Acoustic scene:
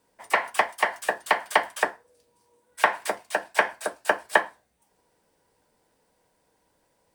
kitchen